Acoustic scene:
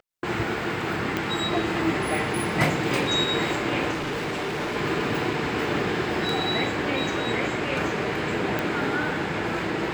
subway station